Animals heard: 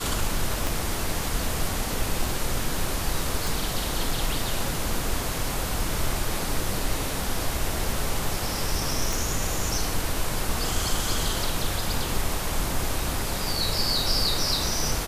Black-throated Blue Warbler, Northern Parula, Northern Waterthrush, Red Squirrel